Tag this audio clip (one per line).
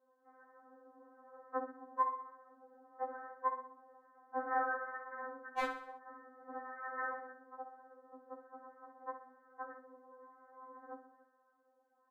press
door
push
static
intercom
button
walkie-talkie
click